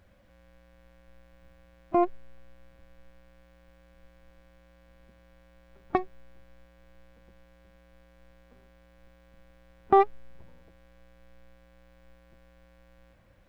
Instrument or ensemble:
electric guitar